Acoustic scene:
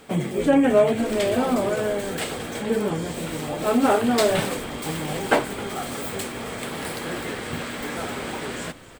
crowded indoor